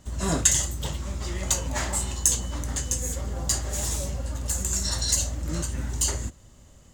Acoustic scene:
restaurant